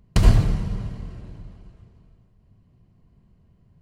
Acoustic kick drum with reverb effects processed with cool edit 96.
acoustic, kick, drum, free, percussion, sample, bass